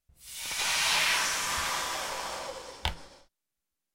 Balloon-Inflate-29-Strain
Balloon inflating while straining it. Recorded with Zoom H4
balloon, strain